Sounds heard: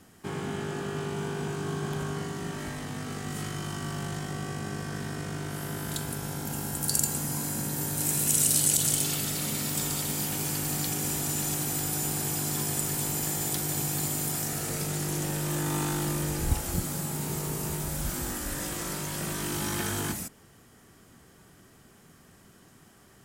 coffee machine, microwave, running water